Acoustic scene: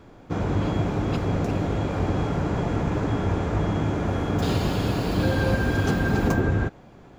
subway